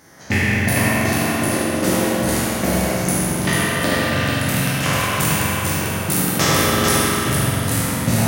Various running steps - wood, concrete, carpet